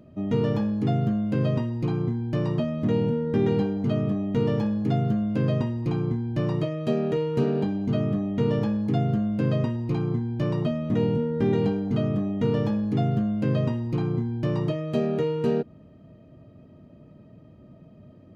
Guitar with pieno melody
a chord Melody made with FL Studio starting in G major and ends in E flat
Tempo 238 BPM
using a guitar and the piano to repeat the same chords in a different way but following the melody.
enjoy.